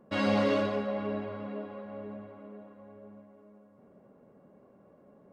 185347 lemoncreme symphony-sounds mono
fl-studio, melody, music, musical, string-orchestra, Symphony, synth